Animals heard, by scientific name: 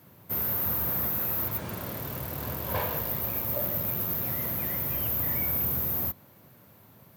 Dimissalna dimissa